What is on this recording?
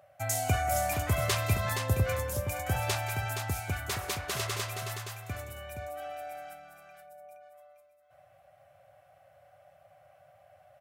Fading intro, slight syncopation, 5 synth parts